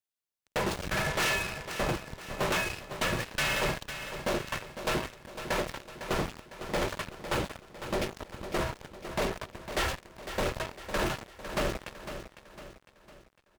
Metal Footsteps
Me walking on a metal grate in hard soled shoes. Some of the sounds are unpleasant but most are salvageable if you are looking for a casual walking sound.
footstep, foley, metal, creak, squeak, step